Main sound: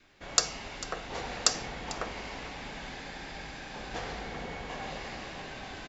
valve